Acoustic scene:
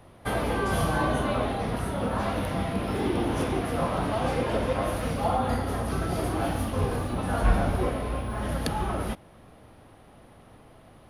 cafe